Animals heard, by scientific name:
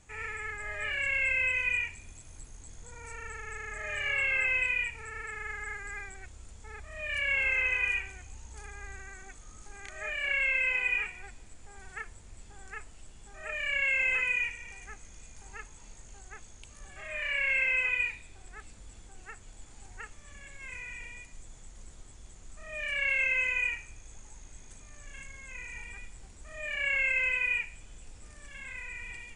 Phyllomedusa sauvagii